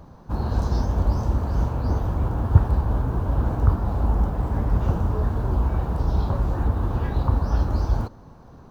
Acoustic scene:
park